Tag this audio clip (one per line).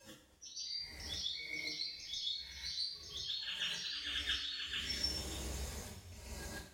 forest
nature
wildlife
birds
spring
insects
chirps
field-recording
usi-pro
chiloe